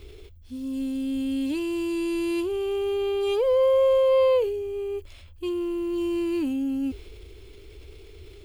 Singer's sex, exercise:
female, arpeggios